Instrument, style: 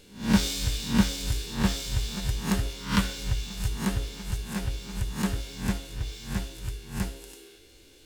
drum kit, rock